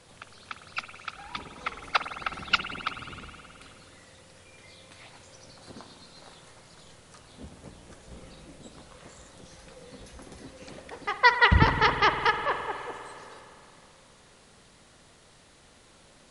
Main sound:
bird chirp